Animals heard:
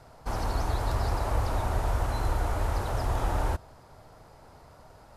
American Goldfinch